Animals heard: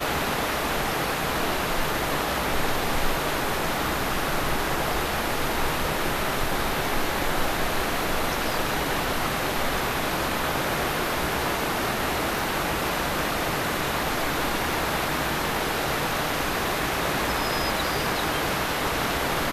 Rock Wren, White-crowned Sparrow